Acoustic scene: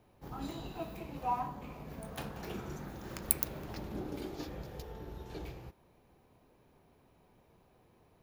elevator